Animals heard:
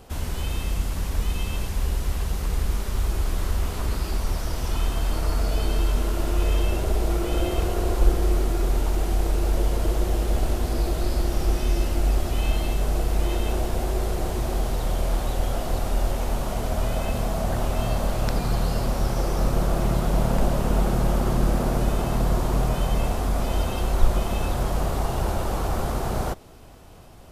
American Goldfinch, Northern Parula, Red-breasted Nuthatch, Yellow-rumped Warbler